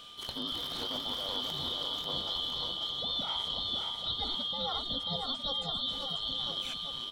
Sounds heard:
conversation, speech, human voice